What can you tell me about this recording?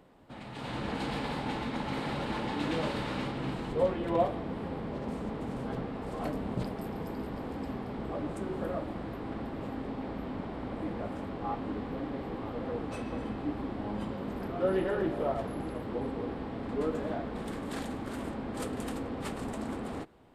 GunRange Mega1
Retracting target sounds, guys talking in gun range booth, guy saying ‘dirty harry style’, gun shells on floor, lock and load, guy saying ‘ready to go’
22, 9, caliber, facility, gun, indoor, millimeter, nine, range, shots, twenty-two